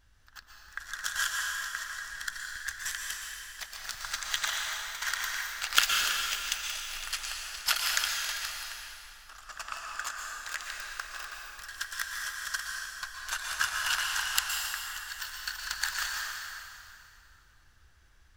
Screw Box Shaking
box, Screw, Screws, shaking